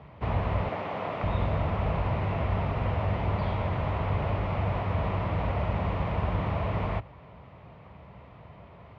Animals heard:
Blue-headed Vireo, Yellow-bellied Flycatcher